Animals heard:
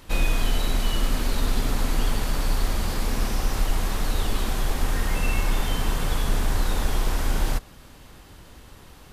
Blue-headed Vireo, Hermit Thrush, Northern Parula, Red-winged Blackbird